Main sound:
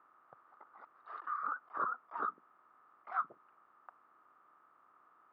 cough